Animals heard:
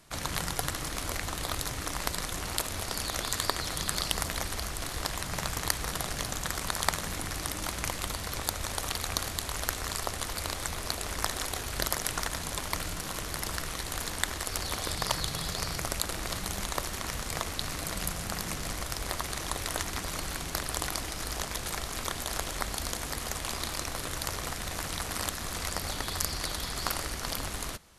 Common Yellowthroat